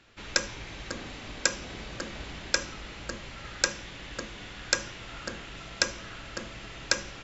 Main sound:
valve